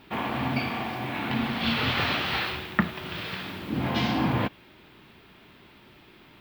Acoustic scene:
elevator